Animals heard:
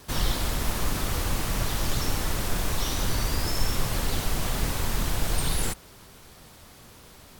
Blackburnian Warbler, Eastern Wood pewee, Red-eyed Vireo